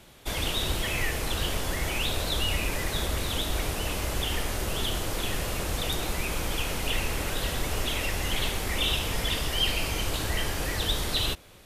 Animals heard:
Black-headed Grosbeak, Orange-crowned Warbler